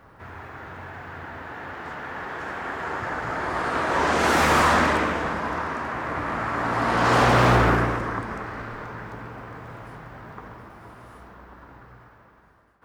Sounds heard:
car passing by, car, motor vehicle (road), vehicle